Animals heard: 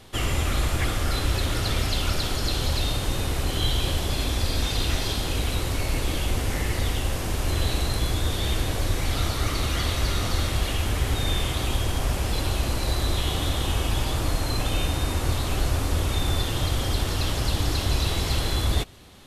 Black-capped Chickadee, Ovenbird, Red-eyed Vireo, Veery